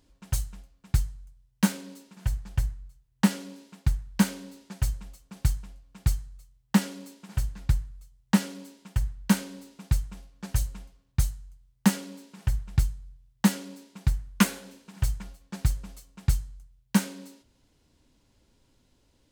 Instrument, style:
drum kit, hiphop